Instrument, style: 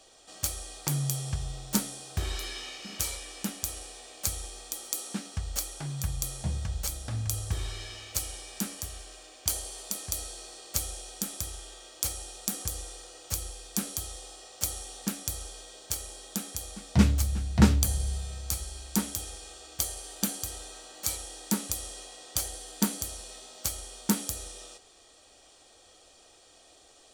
drum kit, jazz